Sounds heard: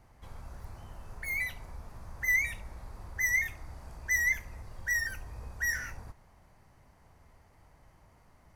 bird, wild animals, animal